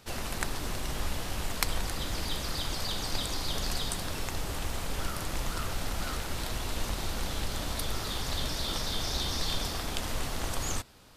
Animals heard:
American Crow, Ovenbird